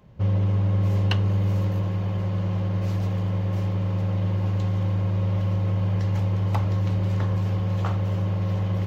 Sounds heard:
footsteps, microwave